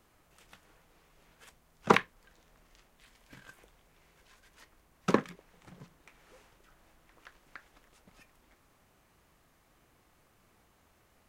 A stereo field-recording of dry Spruce logs being stacked. Rode NT4 > FEL battery pre-amp > Zoom H2 line in.